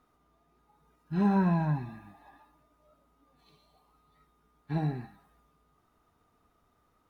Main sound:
sigh